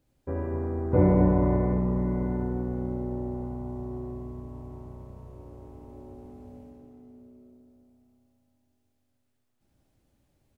A sad phrase in the style of Schubert, Liszt or contemporaries.
sorrowful, sad, woeful